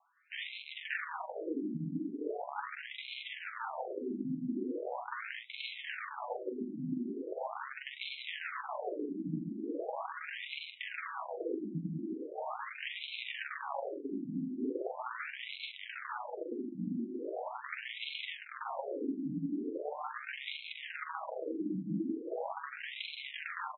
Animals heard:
Hermit Thrush, Ovenbird, Rose-breasted Grosbeak, Winter Wren, Wood Thrush